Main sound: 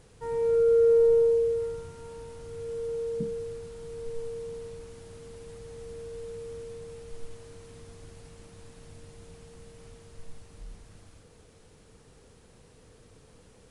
piano